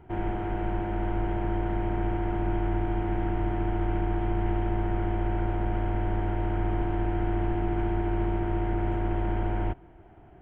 Solder extraction fan power cycling
Drone of an extraction fan. Some clicks of the power switch can be heard.
piezo-mic, contact-mic, electronics